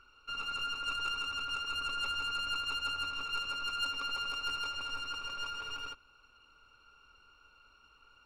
violin tremolo F5
tremolo, violin